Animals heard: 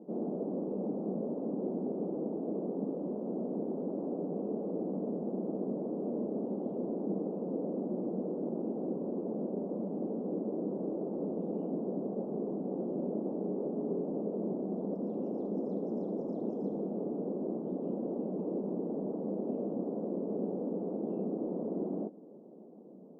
Eastern Wood pewee, Ovenbird, Red-eyed Vireo